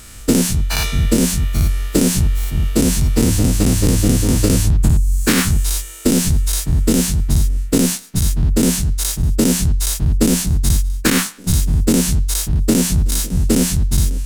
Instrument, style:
drum kit, rock